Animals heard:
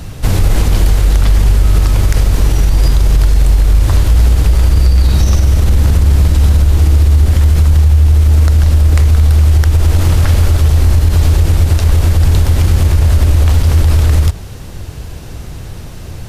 Black-throated Green Warbler